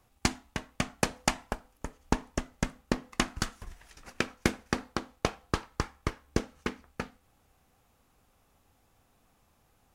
pen hitting paper
hitting, paper, pen